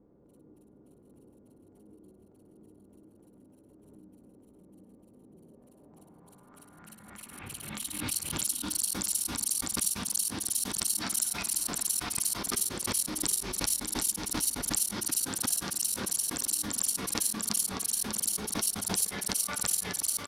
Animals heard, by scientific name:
Platycleis intermedia